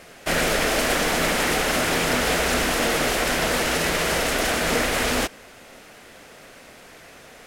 Heavy rain getting stronger under a roof
Recorded from a window of a farmhouse. You hear the heavy rain coming down in the garden, water dripping from the roof and the rain getting stronger. In the end there is a weird sound, maybe an airplane.
Recorded in Gasel, Switzerland.
raining, field-recording, drops, raindrops, atmosphere, dripping, ambiance, storm, ambient, soundscape, nature